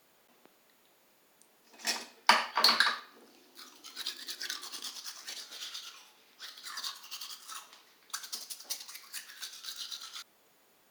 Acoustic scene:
restroom